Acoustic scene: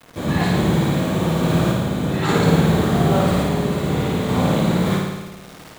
subway